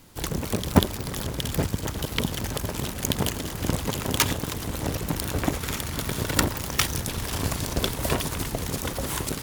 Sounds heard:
fire